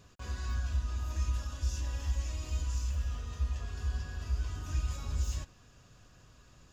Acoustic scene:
car